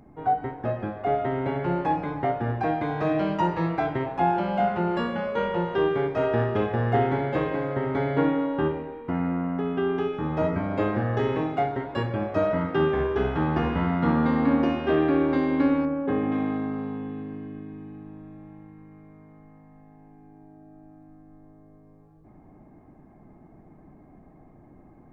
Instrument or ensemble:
solo piano